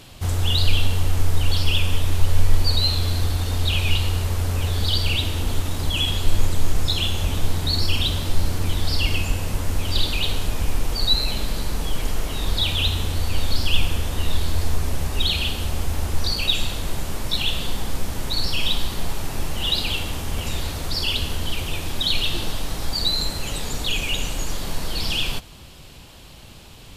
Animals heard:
Black-and-white Warbler, Eastern Wood pewee, Red-eyed Vireo